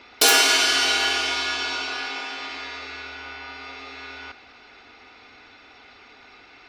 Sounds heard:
crash cymbal, cymbal, percussion, musical instrument, music